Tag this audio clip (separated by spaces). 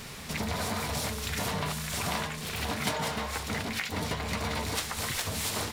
metal rocks rolling rumble